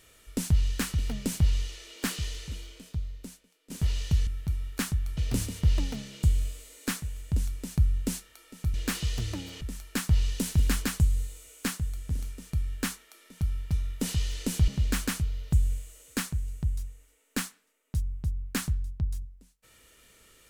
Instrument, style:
drum kit, funk